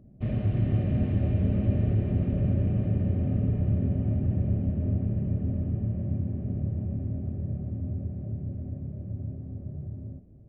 Dark ethereal atmosphere. Ideal for a documentary on alien culture. This sample was created using the Reaktor ensemble Metaphysical Function from Native Instruments. It was further edited (fades, transposed, pitch bended, ...) within Cubase SX and processed using two reverb VST effects: a convolution reverb (the freeware SIR) with impulses from Spirit Canyon Audio and a conventional digital reverb from my TC Electronic Powercore Firewire (MegaVerb). At last the sample was normalised.
drone, deep-space, ambient, long-reverb-tail